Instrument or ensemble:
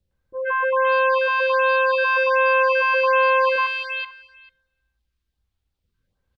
accordion